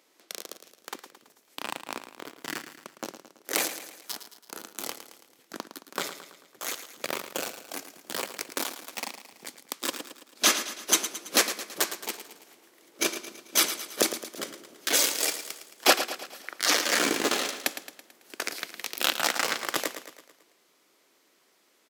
Tearing T-Shirt Cloth
My hands vs a shirt.
Result of this recording session:
Recorded with Zoom H2. Edited with Audacity.
cloth, clothes, clothing, destroying, destruction, junk, material, recycling, synthetic, tear, tearing, trash